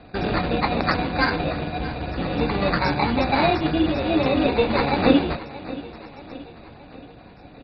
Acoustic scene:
subway